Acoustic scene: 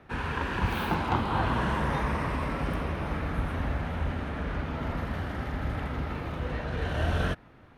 street